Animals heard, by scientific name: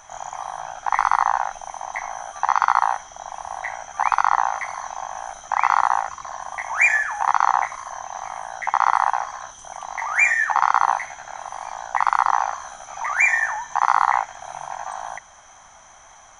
Leptodactylus fuscus, Phyllomedusa sauvagii, Pithecopus azureus